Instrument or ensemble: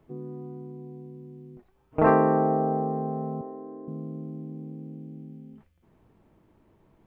electric guitar